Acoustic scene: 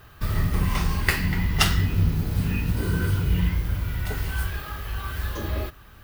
elevator